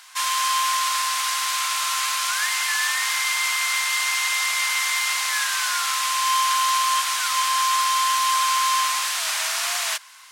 Video Distortion
Distorted white noise.